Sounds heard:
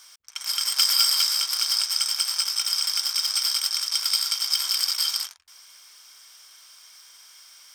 glass